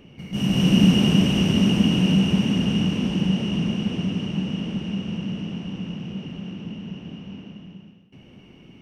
SteamPipe 4 Ambient Landscape C5
This sample is part of the "SteamPipe Multisample 4 Ambient Landscape"
sample pack. It is a multisample to import into your favourite samples.
An ambient pad sound, suitable for ambient soundsculptures. In the
sample pack there are 16 samples evenly spread across 5 octaves (C1
till C6). The note in the sample name (C, E or G#) does not indicate
the pitch of the sound but the key on my keyboard. The sound was
created with the SteamPipe V3 ensemble from the user library of Reaktor. After that normalising and fades were applied within Cubase SX & Wavelab.
reaktor, ambient, atmosphere, pad, multisample